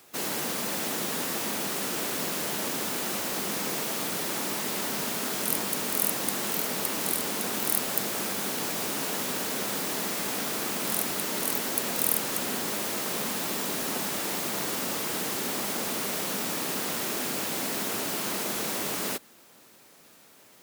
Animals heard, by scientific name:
Barbitistes ocskayi